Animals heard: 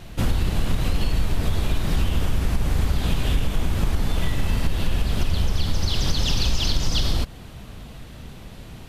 Eastern Wood pewee, Ovenbird, Red-eyed Vireo, Wood Thrush